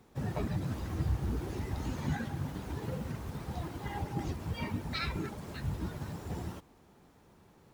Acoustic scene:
residential area